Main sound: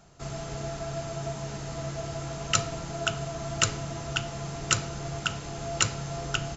valve